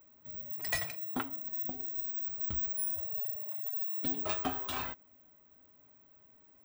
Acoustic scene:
kitchen